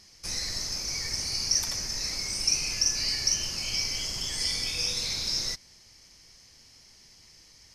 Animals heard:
Dusky-throated Antshrike, Hauxwell's Thrush, Spot-winged Antshrike